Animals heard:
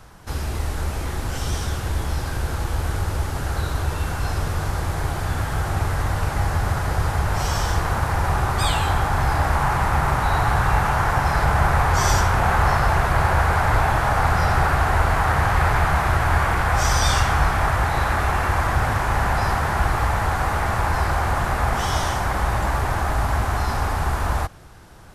Gray Catbird